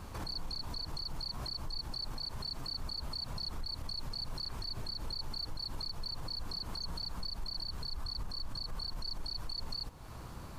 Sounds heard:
cricket, insect, wild animals, animal